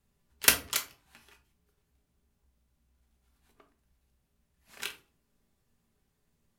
Stapling papers 01
Stapling papers with a metal stapler
paper, office, clicking, click, spring, stapler, metal, crunch, staple, OWI